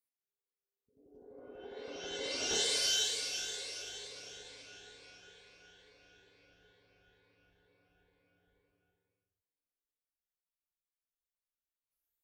cymbal roll loud
Crescendo roll from soft to loud on 19" crash cymbal with mallets
cymbal, loud, cymbal-roll